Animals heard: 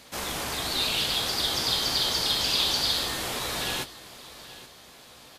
Hermit Thrush, Ovenbird, Red-eyed Vireo